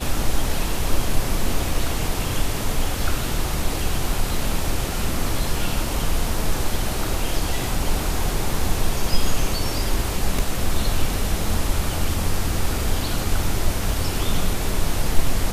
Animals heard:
Brown Creeper, Red-eyed Vireo